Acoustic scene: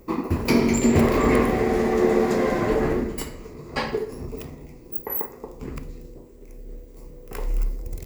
elevator